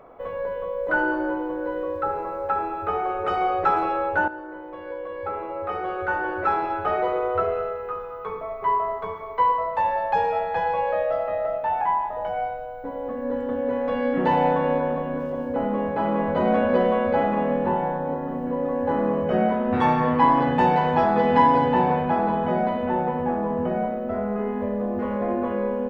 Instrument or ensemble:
solo piano